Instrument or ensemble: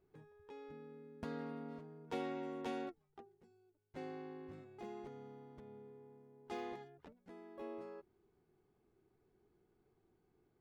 acoustic guitar